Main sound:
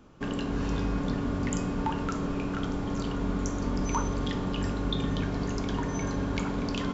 pump